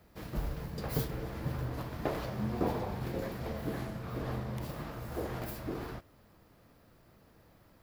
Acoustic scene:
elevator